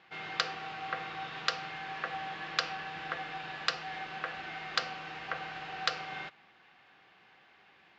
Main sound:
valve